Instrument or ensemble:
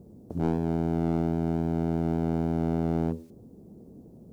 bass tuba